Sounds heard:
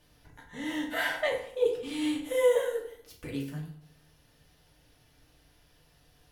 laughter, human voice